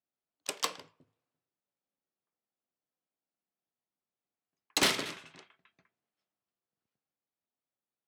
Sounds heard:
slam, door, domestic sounds and home sounds